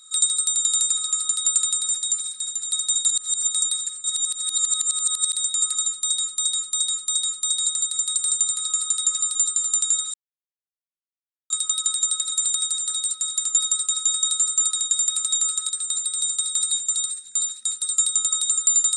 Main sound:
bell